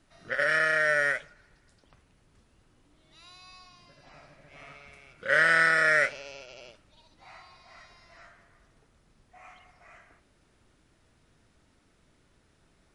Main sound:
sheep or goat bleat